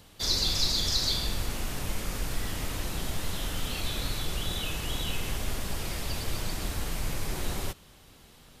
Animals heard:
Ovenbird, Veery